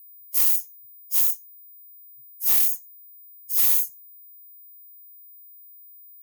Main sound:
sniff